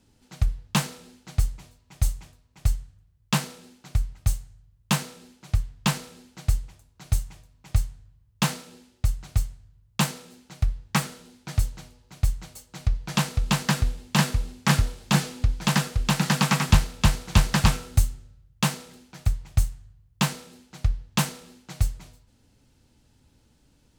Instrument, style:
drum kit, hiphop